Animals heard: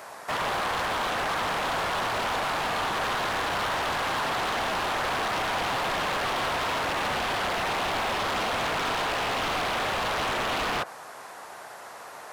American Goldfinch, Northern Cardinal